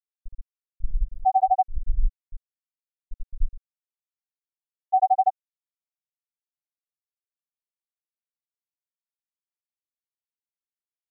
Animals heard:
Tropical Boubou